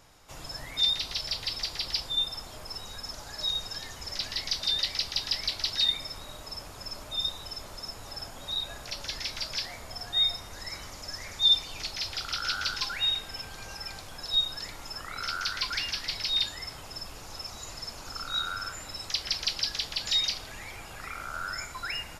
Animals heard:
Gray-backed Camaroptera, Slate-colored Boubou